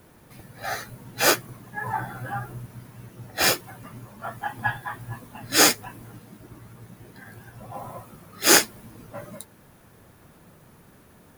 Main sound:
sniff